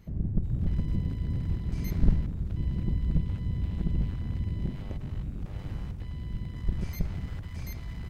Caçadors de Sons Joan dAustria 02
Soundtrack from the workshop "Caçadors de sons" by the students from Joan d'Àustria school.
Composició del alumnes de 3er de l'ESO del Institut Joan d'Àustria, per el taller Caçadors de sons.
Cacadors-de-sons, Tallers, Barcelona, Fundacio-Joan-Miro